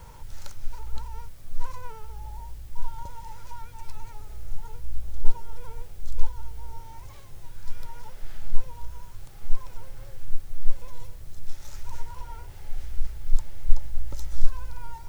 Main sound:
mosquito